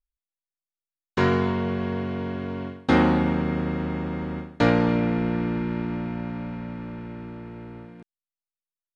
Piano Ending Tune
That cliché sound that you hear at the end of old radio shows. I have this one in Church Organ, Piano, Organ, and Strings sounds.
cliche, piano, music, clich, end, tune